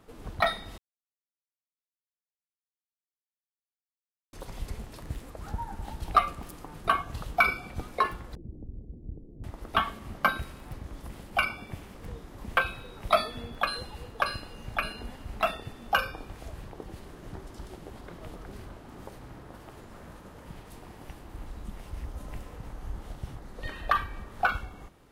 Phantom Railings walking alone
Sound from the public intervention "Phantom Railings" (2012) in Malet Street Gardens, Bloomsbury, London. Walking along a wall with sensors that trigger metallic sounds, which vary according to pedestrian's speed and proximity. The interactive sound sculpture wants to make evidence of the absence of railings, which were removed from this park during the WWII. Recorded with a Zoom H1 Handy Recorder.
gardens, parks, footsteps, railings, iron, pedestrians, public-installation, steps, walk, metallic, walking, sound-art